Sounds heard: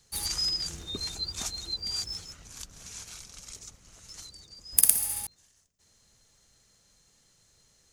chirp and tweet, bird vocalization and bird call and bird song, bird, wild animals, animal